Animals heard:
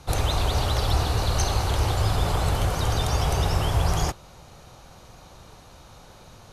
American Goldfinch, Downy Woodpecker